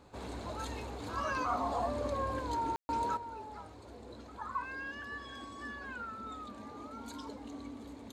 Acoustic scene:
park